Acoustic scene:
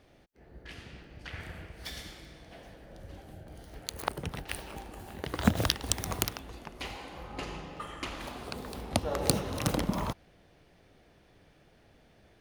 elevator